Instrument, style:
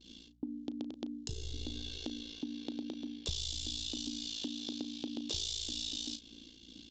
drum kit, jazz